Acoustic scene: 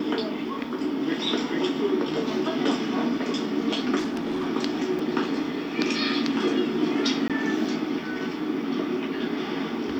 park